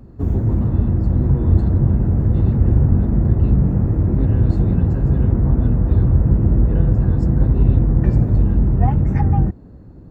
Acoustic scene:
car